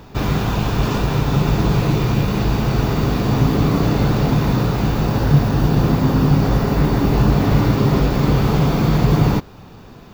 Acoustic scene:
street